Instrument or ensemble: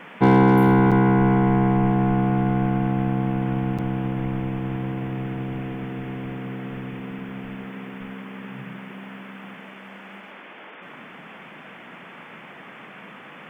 harpsichord